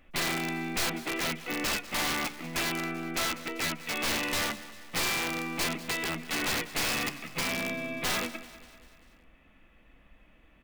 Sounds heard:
guitar, plucked string instrument, musical instrument, music